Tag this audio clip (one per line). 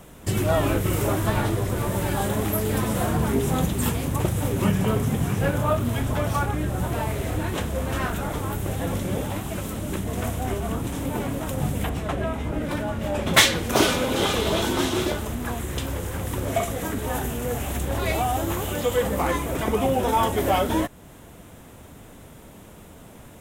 multi-cultural
turkish
cultural
dutch
netherlands
binaural
moroccan
field-recording
market
multi